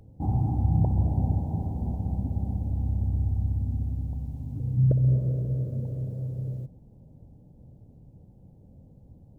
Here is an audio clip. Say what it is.
Made this sound with a base and a guitar.